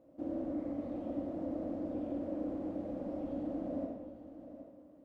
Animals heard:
Red-eyed Vireo